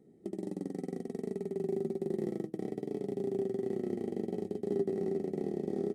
Spring Drum (1)
slow pull on spring using thumbnail
drumhead, spring-drum, spring